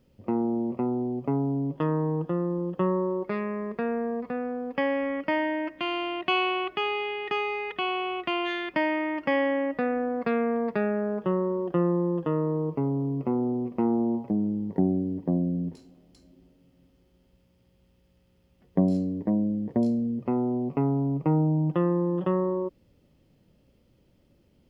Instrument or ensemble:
electric guitar